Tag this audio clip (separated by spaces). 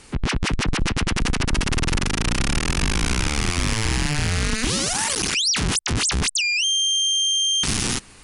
weird interesting bent fun synthesizer spacy circut